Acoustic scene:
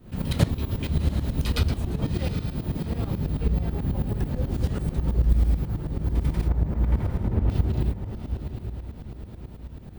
bus